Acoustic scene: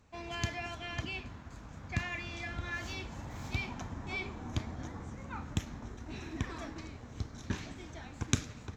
residential area